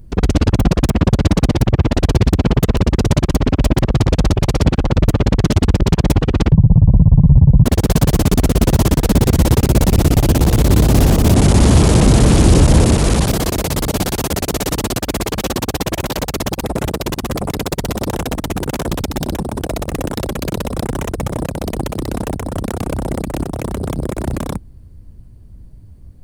Made with modular synth